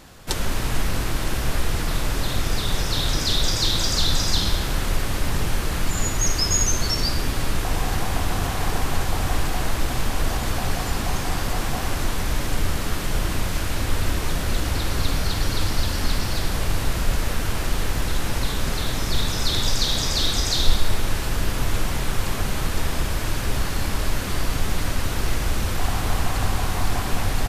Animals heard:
Brown Creeper, Ovenbird, Yellow-bellied Sapsucker